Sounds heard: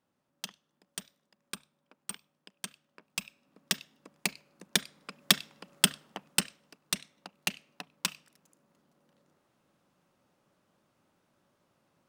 tools